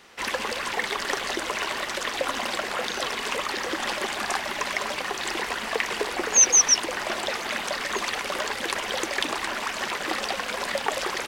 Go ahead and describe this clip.
Cuerda de Majaltovar - Agua :: Majaltovar line - Water creek
En primer plano el sonido de un pequeño arrollo de montaña, canta un Trepador Azul y después un Herrerillo Común.
In the foreground the sound of a small mountain creek, sings a Eurasian nuthatch and then a Eurasian blue tit.
Grabado/recorded 20/07/14
ZOOM H2 + SENNHEISER MKE 400
nuthatch, herrerillo-comun, trepador-azul, brook, naturaleza, agua, Spain, stream, La-Adrada, mountain, arroyo, pajaros